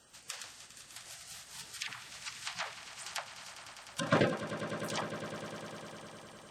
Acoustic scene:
kitchen